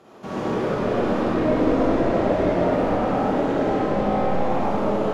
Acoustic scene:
cafe